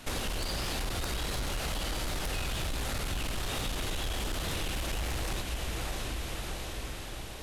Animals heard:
Eastern Wood-Pewee, Red-eyed Vireo, unidentified bird